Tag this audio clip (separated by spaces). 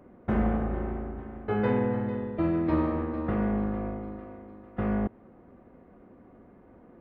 crushed digital dirty synth bit